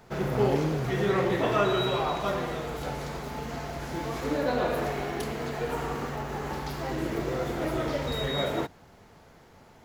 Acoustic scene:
subway station